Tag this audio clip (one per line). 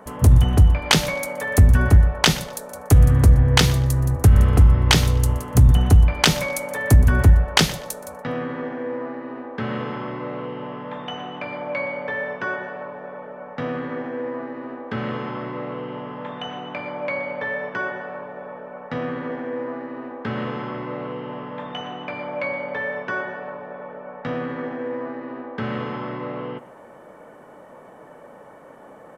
90
backround
bass
beat
bpm
drum
free
loop
loops
music
percs
piano
podcast